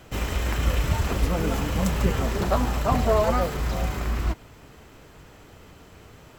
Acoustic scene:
street